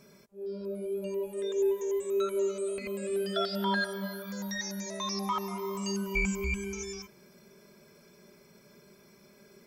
A cool sound made on an inexpensive Fender Telecaster, a GK-2 pickup and a Roland GR-33 Guitar Synth.